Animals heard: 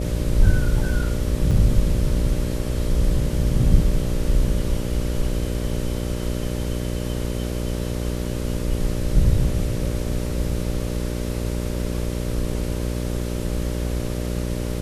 Long-tailed Manakin